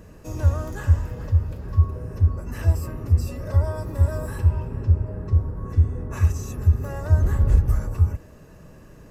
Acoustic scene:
car